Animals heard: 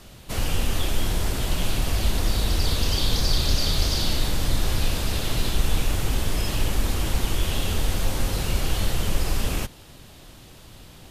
Ovenbird, Red-eyed Vireo